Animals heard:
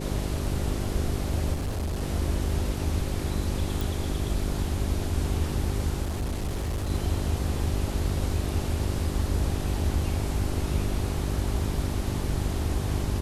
Song Sparrow